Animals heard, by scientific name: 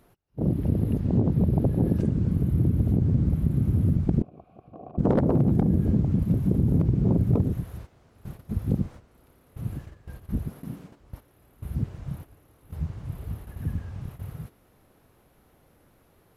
Telmapsalta hackeri